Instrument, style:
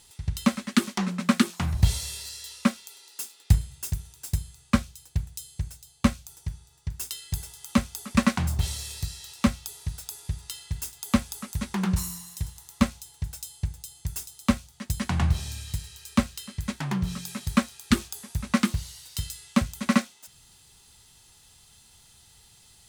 drum kit, pop